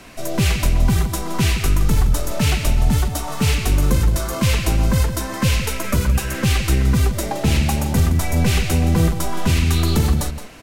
In honor of Red-M!
I have remixed his Trumpet_Delay_loop as if it came straight out of some track, and I will do this to every one of his samples eventually. Sytrus and Synth1 generators used. New BPM of 119.
119bpm, red-m, remix, tribute